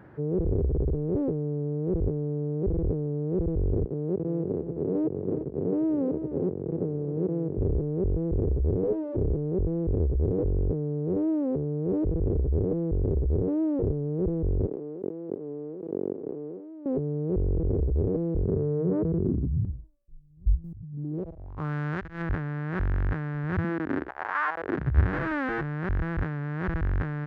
Kamioooka Modular Insanity 1
For those of us without the money and/or the space to have a modular synth, Kamioooka is one of the free VST alternatives.
The modules are fairly simple, the onboard effects are basic. The modules you get are a multimode analogue-style oscillator, ADSR envelope, LFO, multimode filter, Voltage controlled amplifier, sequencer and a utilities module.
Surprisingly, the amount of combinations, internal modulation and madness that can be generated is still insane!
Here is a little modular synth doodling dedicated to my friend gis_sweden.
Only one sine oscillator, feedding back (and syncinc) with itself, along with some filter and LFO modules.